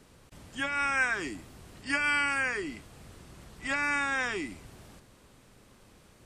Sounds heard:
cheering, human group actions